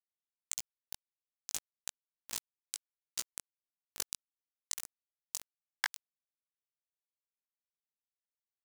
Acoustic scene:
kitchen